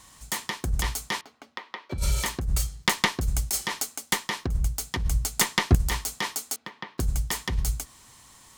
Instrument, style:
drum kit, afrobeat